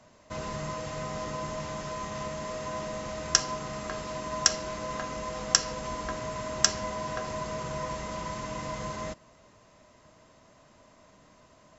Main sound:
valve